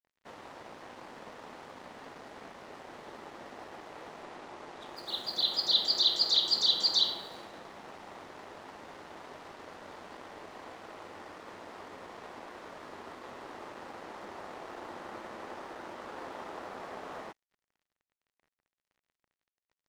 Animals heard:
Ovenbird